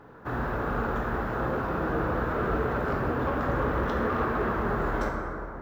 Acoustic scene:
residential area